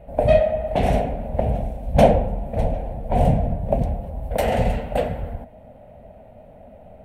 Walk on metal floor, iron, tin - Pasos en metal, hierro, chapa
footsteps iron metal tin pasos hierro chapa
hierro, footsteps, metal, chapa, iron, tin, pasos